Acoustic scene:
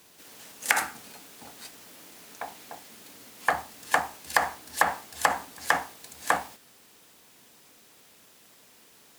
kitchen